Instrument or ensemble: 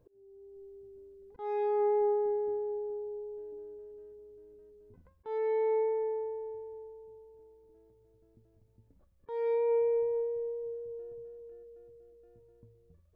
electric guitar